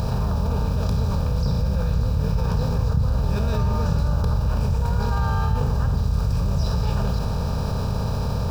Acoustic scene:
park